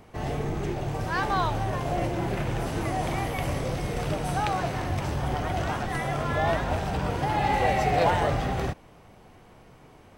park square people some close voices spanish1 and cars with music Havana, Cuba 2008
park square people some close voices spanish and cars with music Havana, Cuba 2008